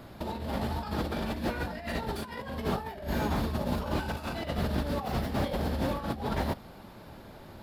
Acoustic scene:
restaurant